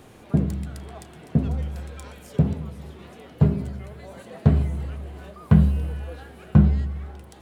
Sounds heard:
crowd, human group actions